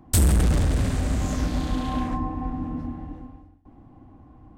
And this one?
Big Hit
An impact I did in MetaSynth.
metasynth, thud, impact, synth, hit, noise